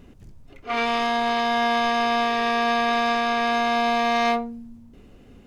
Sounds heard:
bowed string instrument, musical instrument, music